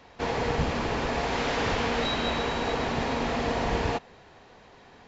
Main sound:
fan